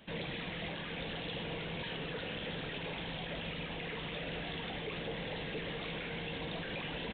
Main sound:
pump